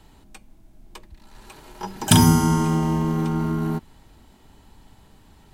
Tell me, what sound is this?
grandfather clock / reloj de pared
bell, clock, house, percussion